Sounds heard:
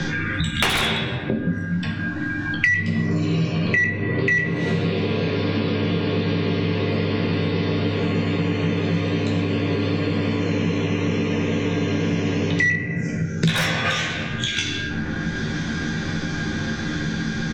keychain, microwave